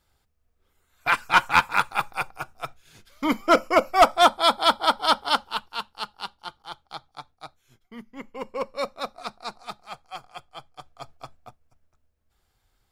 Maniacal Laugh 2
Varying Maniacal Laughter